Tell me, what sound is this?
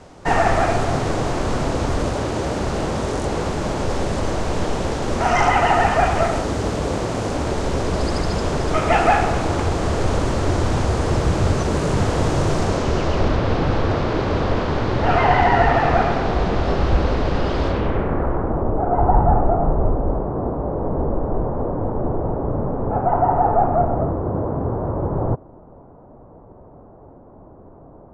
Wind blowing through the jagged terrain of Desolation Wilderness, a coyote is heard calling in the distance. Desolation Wilderness, Sierra Nevada mountains, California, USA
animal, bark, California, call, canine, Canis, coyote, desolation, field-recording, forest, granite, hike, hiking, howl, latrans, mountain, mountains, natural, nature, Nevada, range, Sierra, Tahoe, trek, trekking, wild, wilderness, wildlife, wind, yip